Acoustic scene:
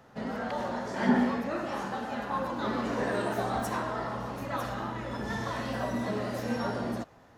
crowded indoor